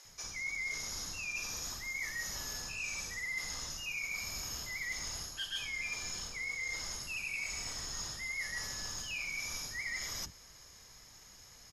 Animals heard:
Black-faced Antthrush, Hauxwell's Thrush